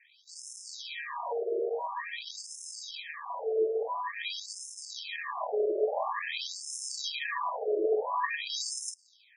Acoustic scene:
street